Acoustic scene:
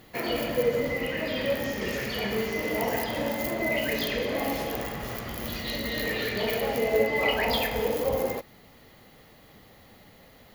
subway station